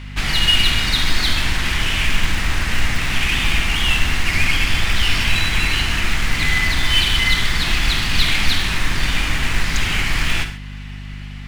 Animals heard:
Black-throated Green Warbler, Hermit Thrush, Ovenbird, Scarlet Tanager